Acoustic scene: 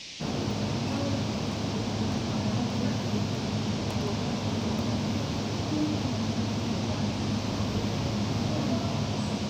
subway station